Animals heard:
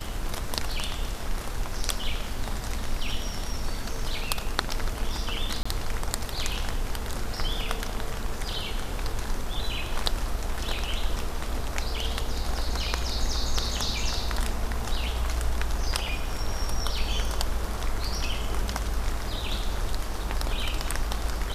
Black-throated Green Warbler, Ovenbird, Red-eyed Vireo